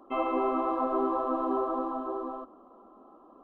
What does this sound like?
Angel chorus1
artificial, game, fx, fantasy, science-fiction